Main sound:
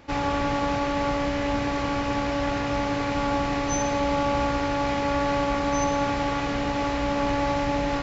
fan